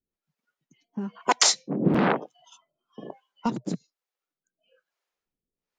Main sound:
sneeze